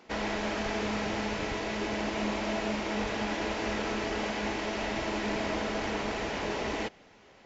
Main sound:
fan